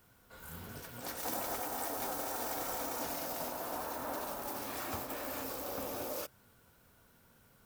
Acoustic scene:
restroom